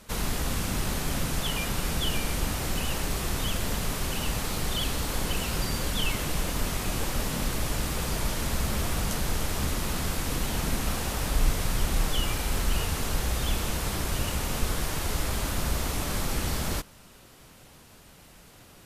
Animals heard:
American Robin